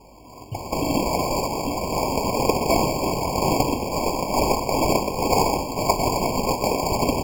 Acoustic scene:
kitchen